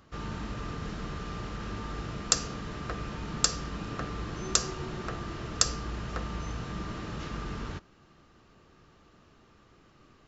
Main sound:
valve